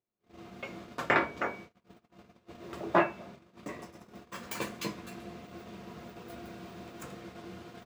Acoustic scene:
kitchen